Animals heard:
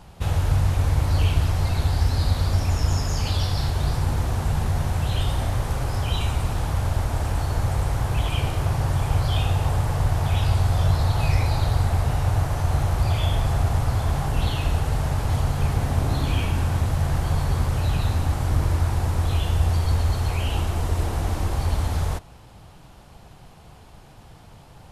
Common Yellowthroat, Red-eyed Vireo, Yellow Warbler